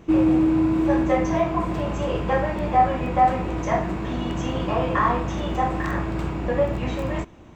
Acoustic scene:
subway